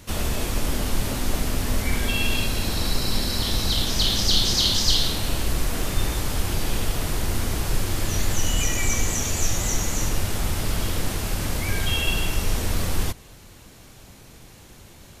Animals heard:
Black-and-white Warbler, Ovenbird, Pine Warbler, Wood Thrush